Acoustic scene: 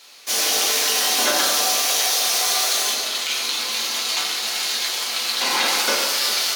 kitchen